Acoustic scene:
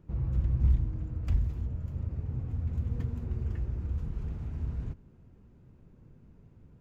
car